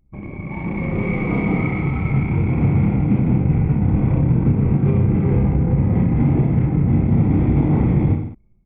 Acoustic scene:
subway